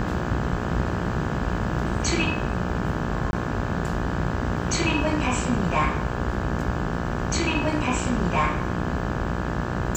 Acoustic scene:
subway